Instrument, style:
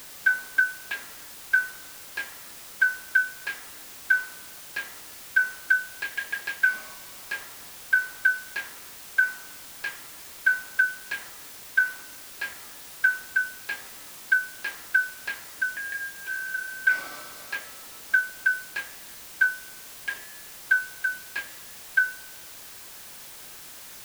drum kit, rock